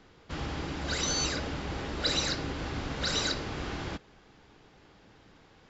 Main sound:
slide rail